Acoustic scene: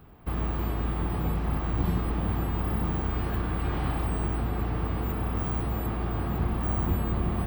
bus